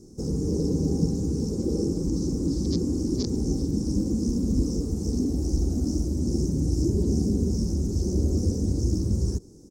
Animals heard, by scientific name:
Chorthippus mollis